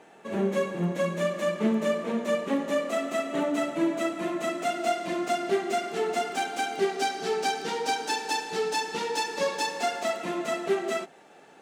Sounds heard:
musical instrument, music